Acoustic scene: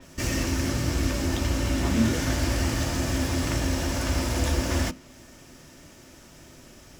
crowded indoor